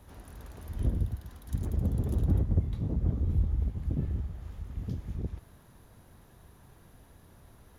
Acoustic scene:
residential area